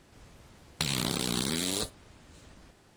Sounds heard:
fart